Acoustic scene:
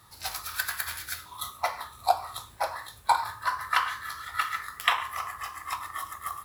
restroom